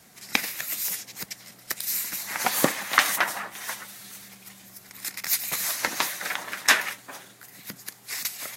scroll papper
turning pages with rigth hand